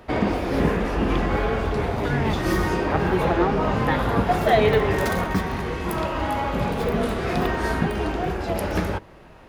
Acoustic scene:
crowded indoor